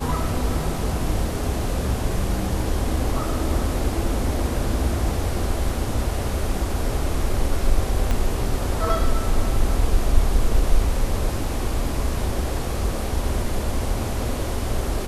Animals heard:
Canada Goose